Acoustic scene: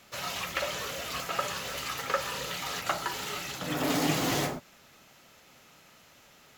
kitchen